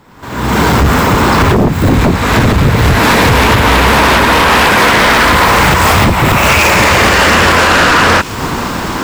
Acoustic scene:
street